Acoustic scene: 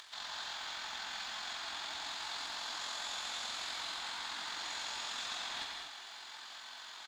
street